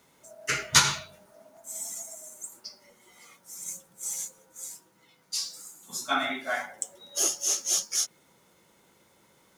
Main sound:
sniff